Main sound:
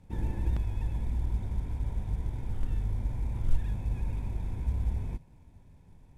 mosquito